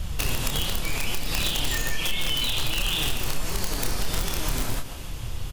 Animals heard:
Black-capped Chickadee, Hermit Thrush, Red-eyed Vireo, Scarlet Tanager